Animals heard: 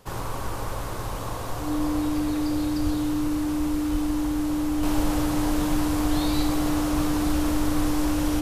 Black-throated Green Warbler, Hermit Thrush, Ovenbird